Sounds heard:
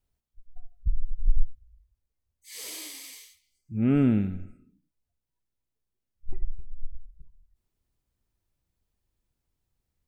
respiratory sounds